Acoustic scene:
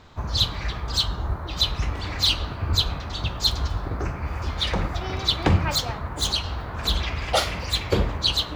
park